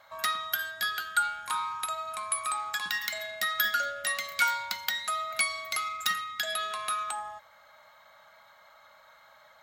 Wind Up Toy
carrousel, childrens-toy, merry-go-round, play, toy, up, wind, wind-up-toy